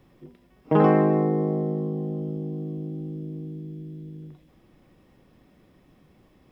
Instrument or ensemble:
electric guitar